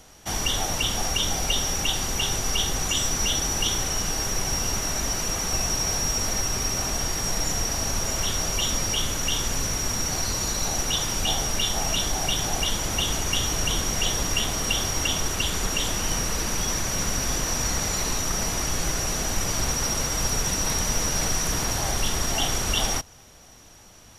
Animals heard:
Gray Apalis